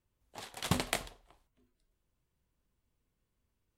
DVD on floor v3
Multiple DVD Shells dropped to floor / on the ground